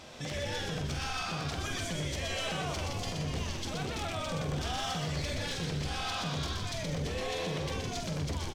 Ugandan song and drums
A local music group called Clone perform a lively song and dance with a group of drummers at Dewe near Kampala in Uganda. Recorded on Zoom H2.
africa, african-drums, beat, drum, drums, folk-music, folk-song, live-performance, percussion, rhythm, uganda